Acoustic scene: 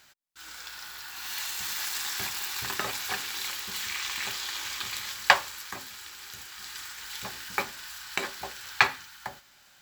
kitchen